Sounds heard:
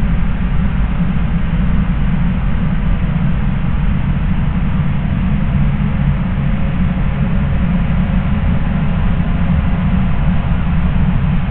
chatter, car passing by, traffic noise and roadway noise, engine, human group actions, car, motor vehicle (road), vehicle